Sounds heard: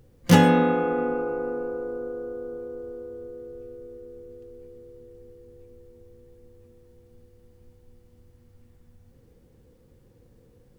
acoustic guitar, guitar, plucked string instrument, musical instrument, music